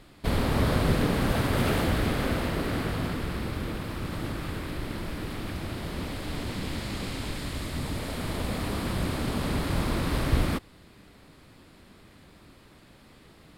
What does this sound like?
Quiet day, close recording of the breaking waves.